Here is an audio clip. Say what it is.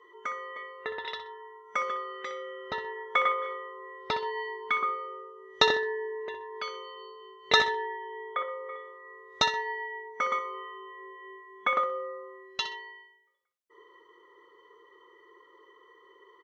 Chime sounds. Made by pitchshifting taps on wine glasses. Recorded onto HI-MD with an AT822 mic and processed.
chimes, meditation, bells